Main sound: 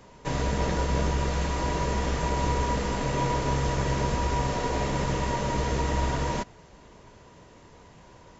fan